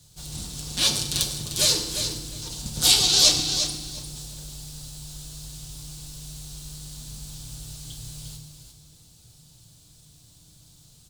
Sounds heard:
zipper (clothing), domestic sounds and home sounds